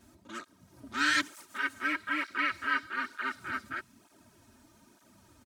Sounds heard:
bird, wild animals, animal